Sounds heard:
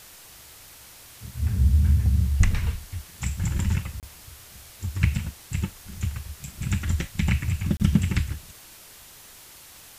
keyboard typing